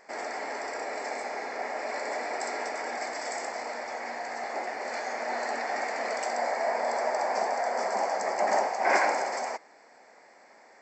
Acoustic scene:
bus